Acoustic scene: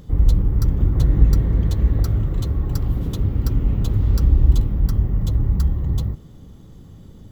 car